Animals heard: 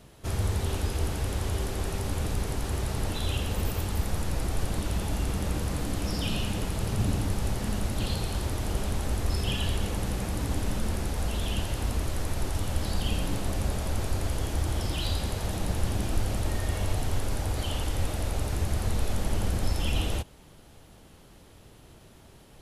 Eastern Wood-Pewee, Red-eyed Vireo